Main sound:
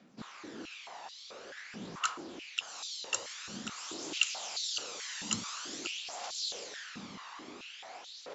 valve